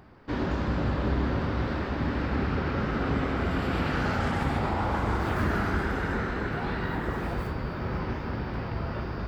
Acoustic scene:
street